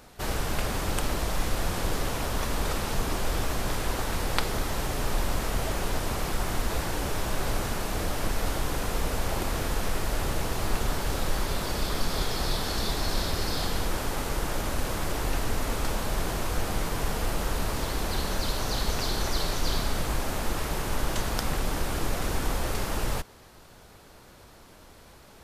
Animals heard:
Ovenbird